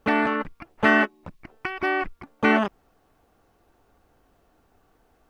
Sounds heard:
guitar, plucked string instrument, musical instrument, music